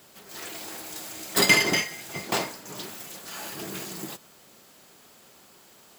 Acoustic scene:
kitchen